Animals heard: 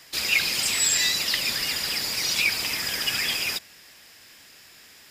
Southern Black-Flycatcher